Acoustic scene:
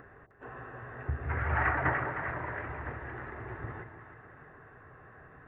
kitchen